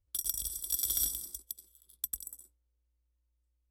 jingle bowl
Dropping some small metal pieces into a glass bowl. Recorded with a Cold Gold contact mic into a Zoom H4.
drop, noise, contact, glass, jingle, metal